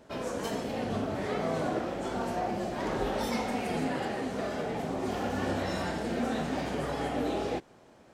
140812 Vienna CafeZentral R
4ch surround recording of the interior of the Café Zentral in Vienna/Austria. It is breakfast time, and visitors of all nations are seated in this famous establishment for coffee, pastry etc, talking and clattering loudly, filling the warm and rich acoustic space with life.
Recording conducted with a Zoom H2.
These are the REAR channels, mics set to 120° dispersion.
ambience, Austria, busy, caf, cafe, city, clatter, crowd, eating, field-recording, food, hall, interior, people, restaurant, surround, talking, urban, Vienna, Wien